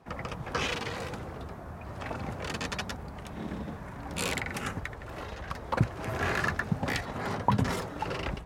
Footsteps Walking Boot Gravel to Pontoon
A selection of short walking boot sounds. Recorded with a Sennheiser MKH416 Shotgun microphone.
outdoors, foley, walkingboots, footsteps, sfx, gravel, boots, pontoon, crunch, water